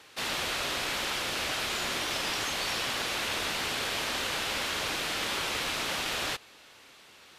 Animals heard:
Brown Creeper